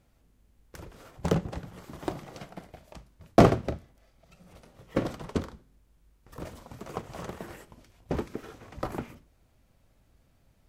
Paper Box Falling and Sliding
Dropping an empty paper box for noodles in on the floor.
Result of this recording session:
Recorded with Zoom H2. Edited with Audacity.
sliding, slide, Paper, falling, box, friction, fall, cardboard